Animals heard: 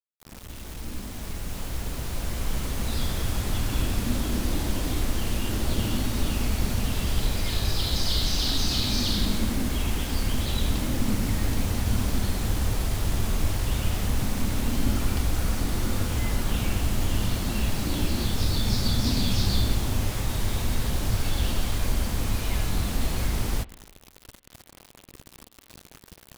Ovenbird, Red-eyed Vireo, Scarlet Tanager, Wood Thrush